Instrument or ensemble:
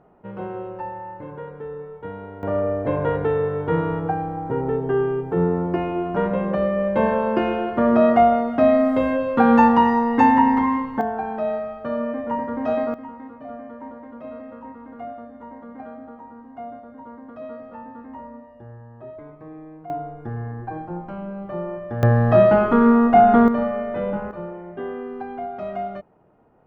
solo piano